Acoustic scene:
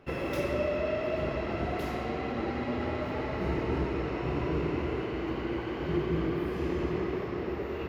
subway station